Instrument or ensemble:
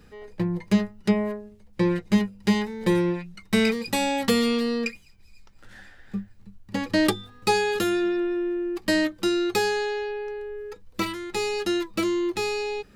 acoustic guitar